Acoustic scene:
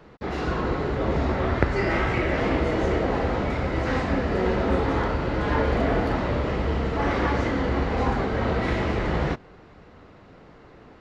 restaurant